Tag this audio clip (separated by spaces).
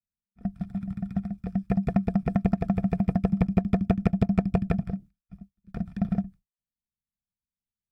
c4 delphi pipe pipes plastic pvc rubber s1 s4 spring string